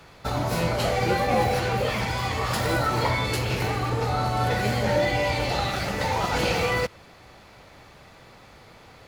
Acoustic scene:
crowded indoor